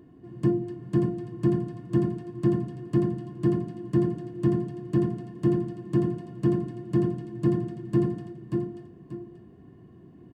Orchestral Suspense Loop 1
Free!
120 bpm loop. Suspenseful and dramatic.
Horror, Spooky, Movie, Travel, Orchestral, Ambient, Scary, Music, Free, Atmosphere, Thriller, Passing, Chase, Being-Followed, Drone, Cluster, Snooping, Cinematic